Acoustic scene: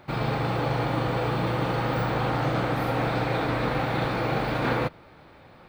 elevator